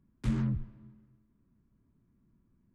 MS - Neuro 005
my own bass samples.
bass, bassline, dnb, dubstep, neuro